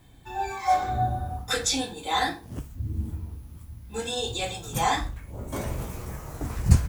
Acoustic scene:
elevator